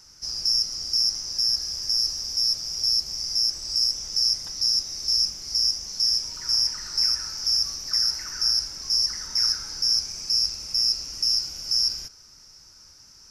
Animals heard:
Cinnamon-rumped Foliage-gleaner, Thrush-like Wren, unidentified bird